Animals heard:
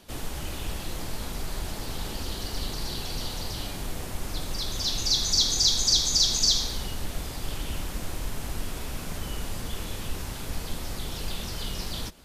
Ovenbird, Red-eyed Vireo